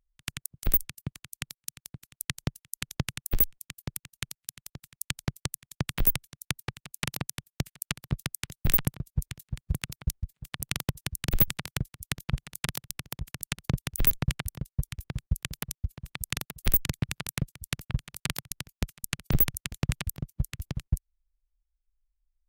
grain noise for live-set